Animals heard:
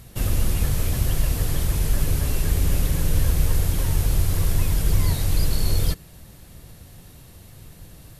Eurasian Skylark